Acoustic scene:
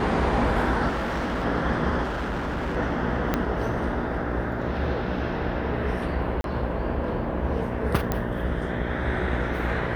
street